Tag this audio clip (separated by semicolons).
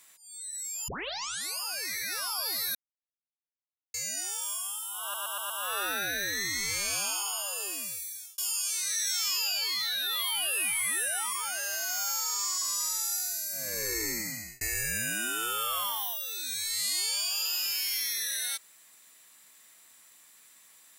fm-synthesis; heterodyne; radio; radio-tuning